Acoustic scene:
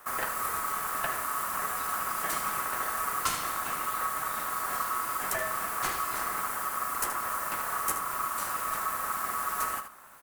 subway station